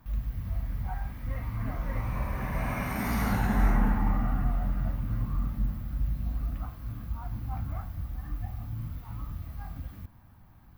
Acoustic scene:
residential area